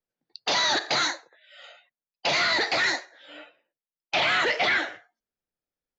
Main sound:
cough